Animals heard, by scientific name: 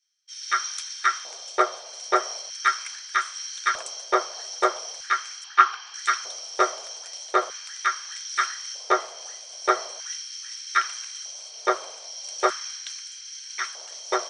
Boana faber, Leptodactylus notoaktites